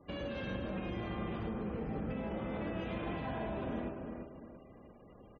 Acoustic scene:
cafe